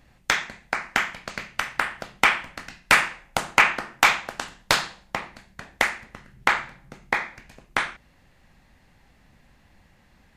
hands.clapping.bright.pattern
pattern of hands clapping, tense palms /patron de palmadas